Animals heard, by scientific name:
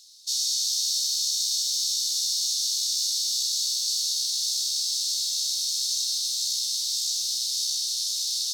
Megatibicen dealbatus